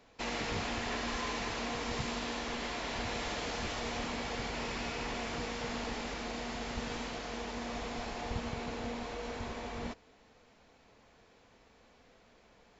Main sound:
fan